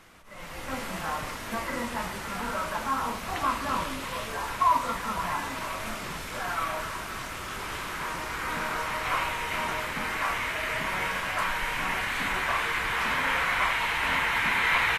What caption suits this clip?
tv car 280510
28.05.2010: about 23.30. Górna Wilda street in the city of Poznan. The sound of TV adverts that were audible by the open window on the first floor of the tenement. The sound is deafen by passing by car (cobbled street).
more on: